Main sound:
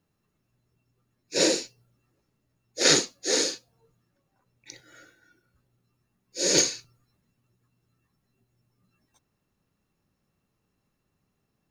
sniff